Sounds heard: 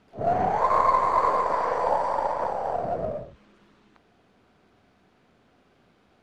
wind